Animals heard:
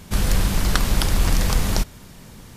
Mourning Dove